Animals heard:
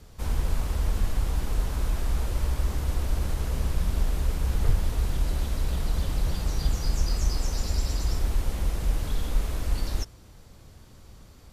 Canada Warbler, Nashville Warbler, Ovenbird, Red-eyed Vireo